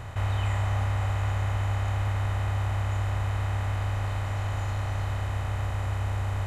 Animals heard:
Northern Cardinal